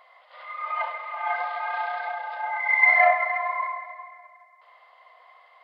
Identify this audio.
Accordion transformation 1
accordion high pitch sample, filtered and pitch alteration